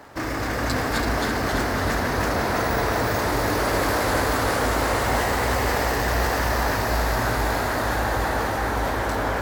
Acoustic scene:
street